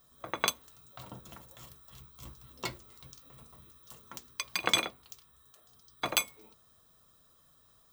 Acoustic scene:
kitchen